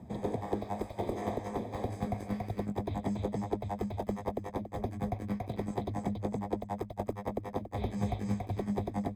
Some rapid processed percussion